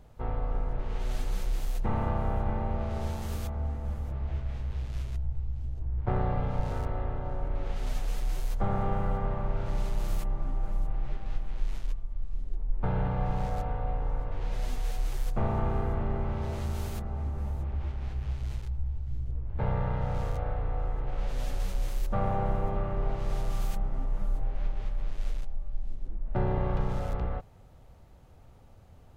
Psychopath Music
Title: Can't control
Genre: Drama
I was experimenting with the worst mode(scale) and it turns out to be the worst lol. Well, uneven scale makes it unique to the psychopath genre.